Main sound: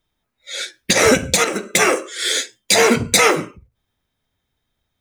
cough